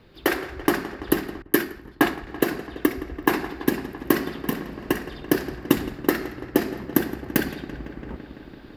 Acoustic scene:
residential area